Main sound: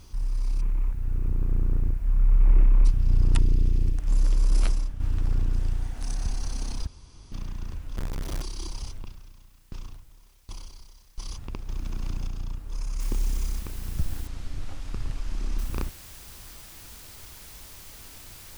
cat meow